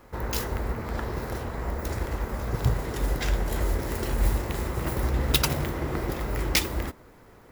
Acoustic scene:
residential area